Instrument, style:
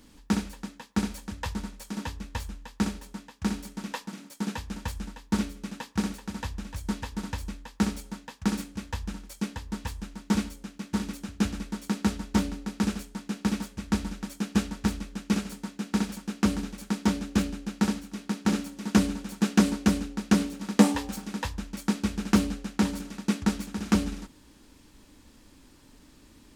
drum kit, latin